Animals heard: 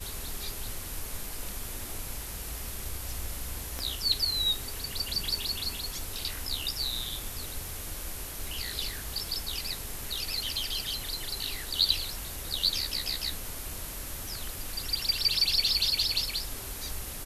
Eurasian Skylark, Hawaii Amakihi